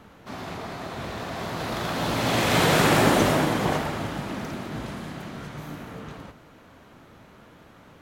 BG SaSc Truck Trailer Passes Speed Pass Passing Berlin
Truck Trailer Passes Speed Pass Passing Berlin.
Berlin, Pass, Passes, Passing, Speed, Trailer, Truck